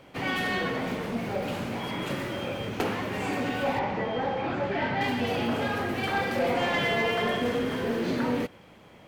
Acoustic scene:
subway station